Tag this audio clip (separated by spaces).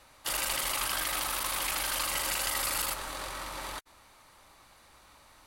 electric sander plastic power tool